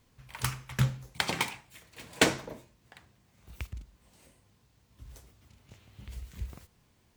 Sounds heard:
keyboard typing